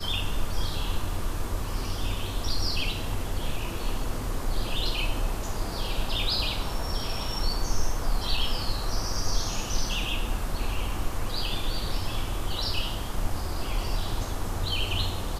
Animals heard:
Black-throated Blue Warbler, Black-throated Green Warbler, Red-eyed Vireo